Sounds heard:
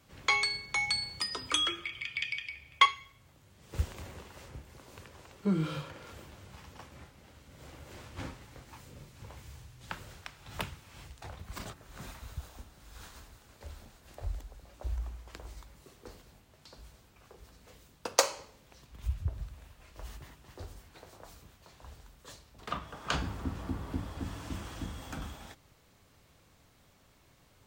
footsteps, light switch, phone ringing, window open close